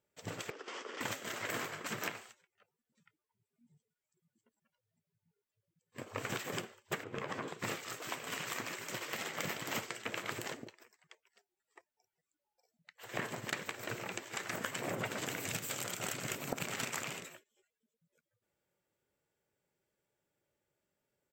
Leafing through papers and magazines quickly as if searching form something. Multiple options of varying lengths.
Magazine, foley